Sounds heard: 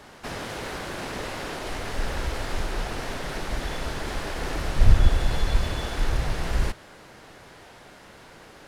stream, water